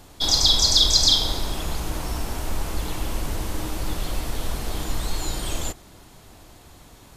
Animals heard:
Blackburnian Warbler, Eastern Wood pewee, Ovenbird, Red-eyed Vireo